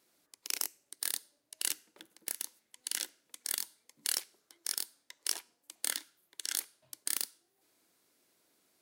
mySound MES Chaima
Barcelona, Mediterania, mySound, Spain